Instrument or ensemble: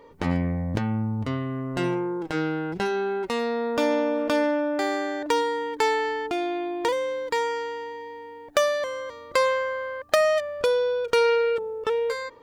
acoustic guitar